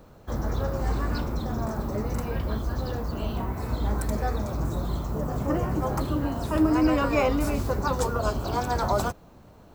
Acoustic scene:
park